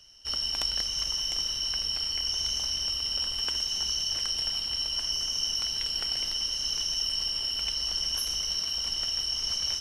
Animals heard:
White-eared Ground-Sparrow